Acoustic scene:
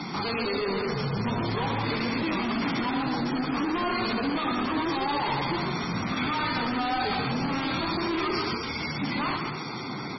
cafe